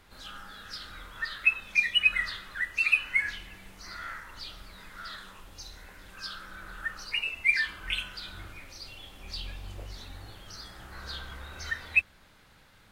A Red whiskered Bulbul singing at dawn from a shed roof with House Sparrows in the background. Near Munnar, Kerala, 11th February 2006.
asia, birdsong, birdsounds, bulbul, dawn, field-recording, india, kerala, nature